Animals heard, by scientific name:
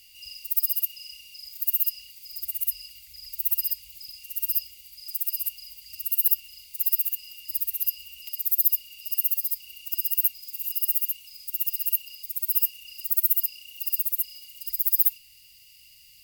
Platycleis sabulosa